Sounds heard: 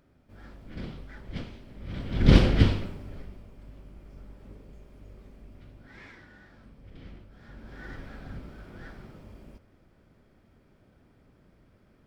wind